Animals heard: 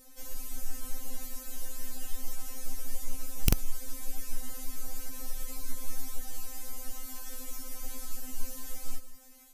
Ovenbird